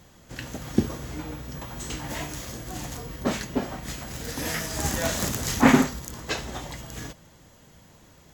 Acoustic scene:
restaurant